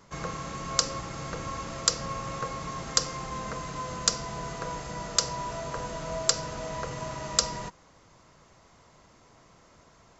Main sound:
valve